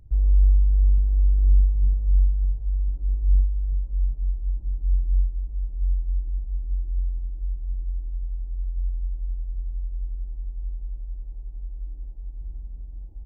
A deep bass drone made with an guitar and some effects.
Gives a creepy feeling. Enjoy.
Recording, Movie, Ambient, SFX, Deep, Horror, Effect, Aliens, Pitching, Cinematic, Bass, Hum, FX, Drone, Creepy, Sci-fi